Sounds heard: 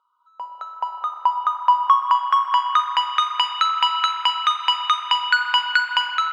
ringtone, telephone, alarm